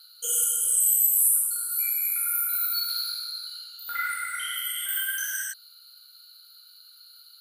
Drone dripples filtered through space station strainer.
ambiance, artificial, drip, ambient, drop, space, effect, experiment, drone, sci-fi, arpeggio, synth, soundscape, sound-effect, atmosphere, pluck, sfx, ring, arpeggiate, experimental, stretch, spacey, chime, electronic, ambience